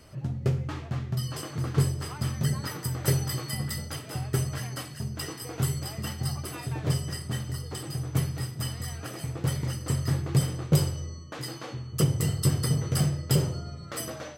Holy In Paylem village (North Goa, India)
Celebrating Holi in the village Palyem (North Goa, India). Men came to pass with the drums through the village . All dance and rejoice the arrival of spring. Recorded on the Zoom H2.